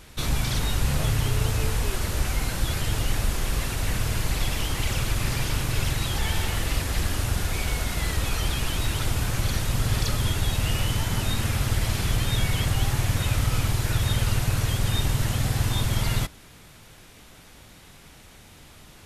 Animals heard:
Pygmy Batis